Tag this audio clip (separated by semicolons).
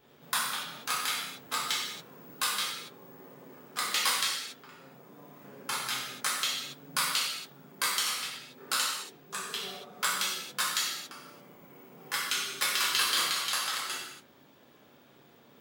arcade; buttons; game-sound; joystick